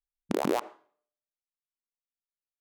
UI button1
game button ui menu click option select switch interface